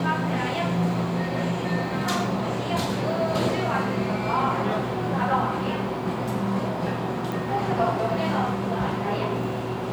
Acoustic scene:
cafe